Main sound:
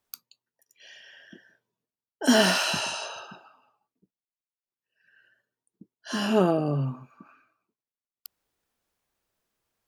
sigh